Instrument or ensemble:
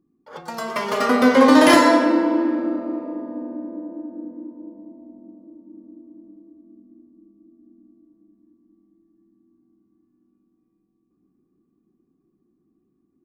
dan tranh